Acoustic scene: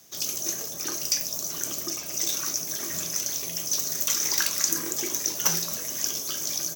restroom